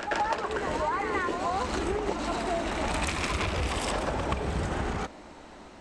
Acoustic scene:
residential area